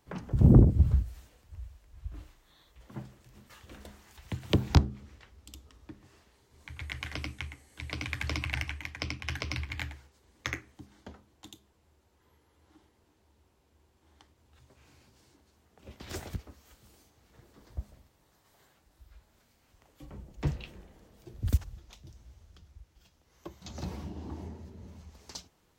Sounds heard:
door open close, footsteps, keyboard typing, wardrobe drawer open close